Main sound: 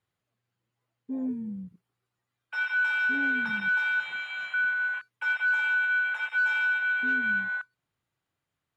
sigh